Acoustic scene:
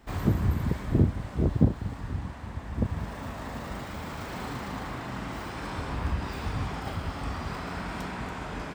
street